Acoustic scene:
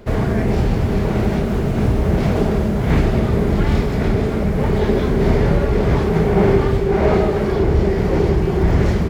subway